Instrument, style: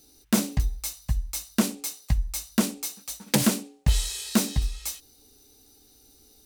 drum kit, rock